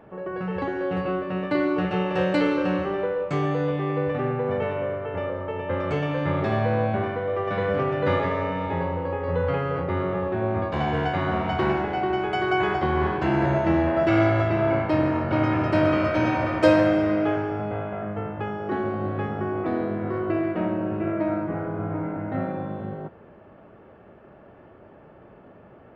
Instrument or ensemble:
solo piano